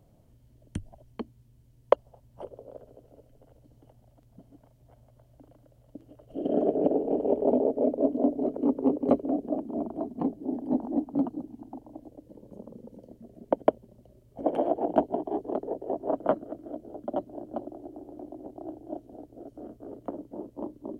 Kind of hard to explain what this is, but my kids have these lopsided plastic balls and this is what they sound like rolling on the wood floor with a contact mic on the floor